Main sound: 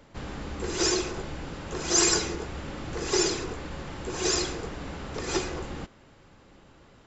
slide rail